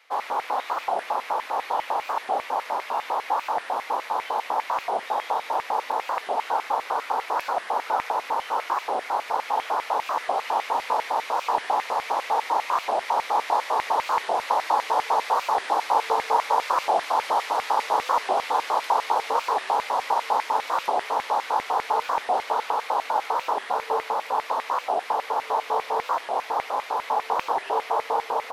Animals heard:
American Crow, Red-eyed Vireo